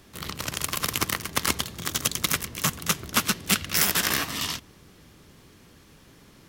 When you twist paper into a tight column, it makes this noise as you try to twist it further.